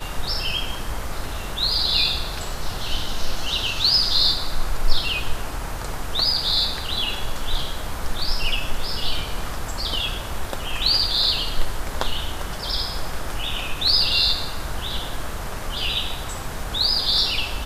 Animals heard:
American Robin, Eastern Phoebe, Ovenbird, Red-eyed Vireo